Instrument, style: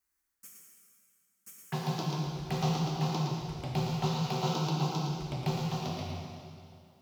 drum kit, rock